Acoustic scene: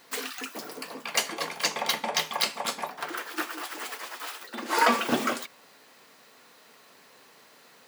kitchen